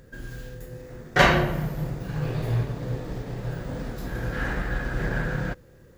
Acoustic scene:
elevator